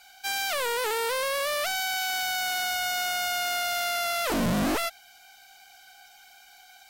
KEL-DeathOfASiren
You know these Electronic Labs for kids & youngsters where one builts electronic circuits in a painting by numbers way by connecting patch-wires to springs on tastelessly colourful boards of components?
I tried and recorded some of the Audio-related Experiments - simple oscillators, siren, etc. from a Maxitronic 30 in One Kit.
I did not denoise them or cut/gate out the background hum which is quite noticable in parts (breaks) because I felt that it was part of the character of the sound. Apply your own noise reduction/noise gate if necessary.